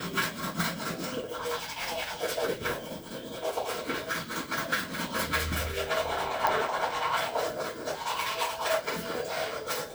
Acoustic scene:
restroom